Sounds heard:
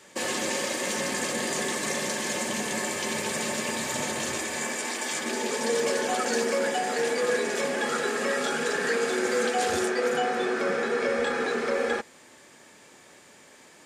phone ringing, running water